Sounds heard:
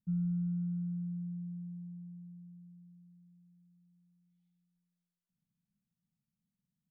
keyboard (musical), musical instrument, music